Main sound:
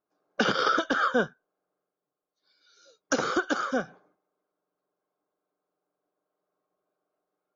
cough